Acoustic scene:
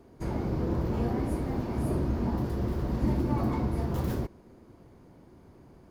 subway